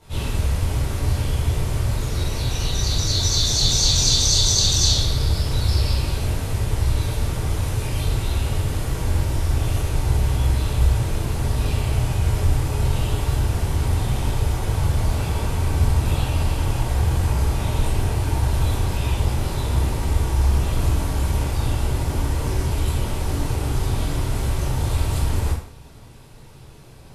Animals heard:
Common Yellowthroat, Ovenbird, Red-eyed Vireo